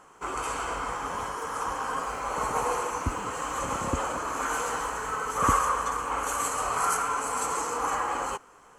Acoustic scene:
subway station